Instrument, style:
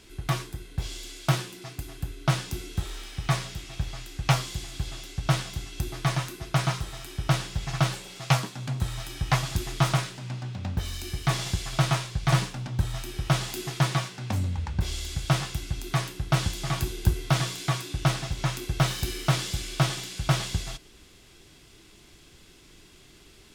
drum kit, rock